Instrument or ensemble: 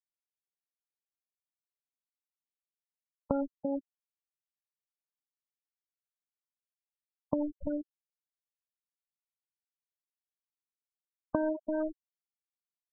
electric guitar